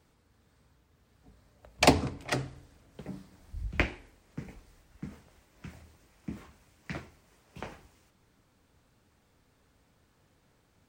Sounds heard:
door open close, footsteps